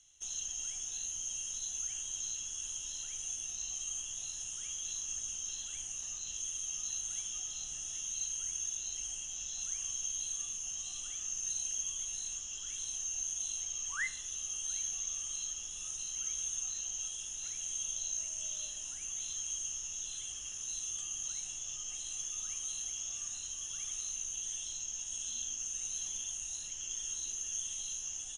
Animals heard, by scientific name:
Leptodactylus fuscus